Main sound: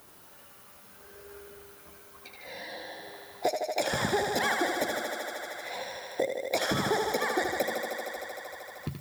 cough